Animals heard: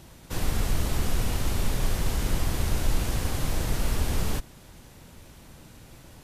Blue Jay